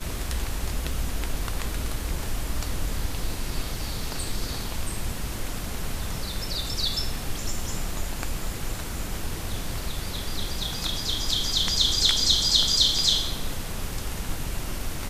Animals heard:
Eastern Chipmunk, Ovenbird